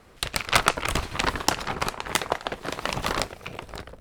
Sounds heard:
crumpling and crinkling